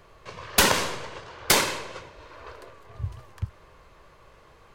Two close range shots2
Sounds of shots taken from side-by-side shooter during a Pheasant shoot.
gun, gunshot, pheasants, over-and-under, shooting, shotgun, shot, season, shoot, bang, discharge, side-by-side, fire, firing